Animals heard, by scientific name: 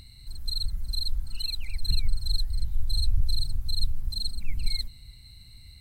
Gryllus campestris